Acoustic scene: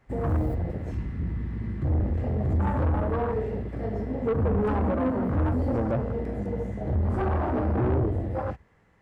cafe